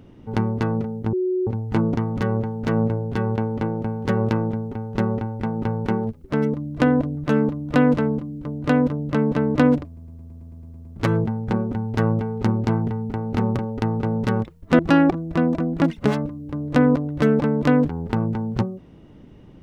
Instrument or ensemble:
acoustic guitar